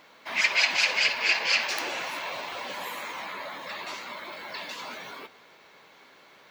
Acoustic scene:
park